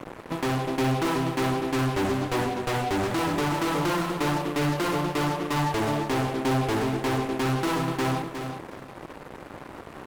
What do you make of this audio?
127-small car-loop
loop, music